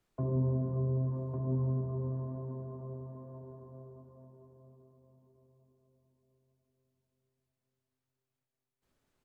SynthClass+VocoClear+RevbChatedral
FL, classic, electronic, fx, loop, studio, synth